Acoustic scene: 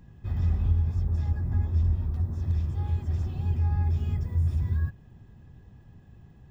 car